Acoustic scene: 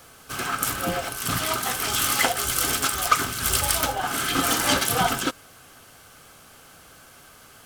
kitchen